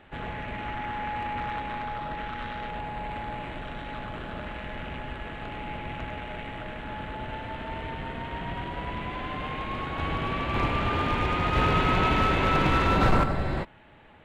Midnight. Something is landing. A Sea Harrier or other VLTO? In thick forest and no landing lights, hardly. I lift my mobile for calling emergency, but it's dead. I lift my flood light from the seat in my Landcruiser. Dead.Before I do anything else, the 'thing' takes off and vanishes.
power, Landing, mystery, Take-off, UFO, Spacecraft